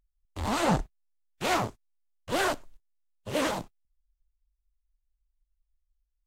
Closing Laptop Case
computer, computer-bag, zip, laptop, laptop-zip